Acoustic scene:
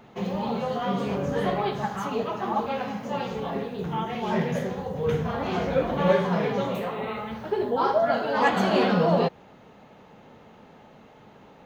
crowded indoor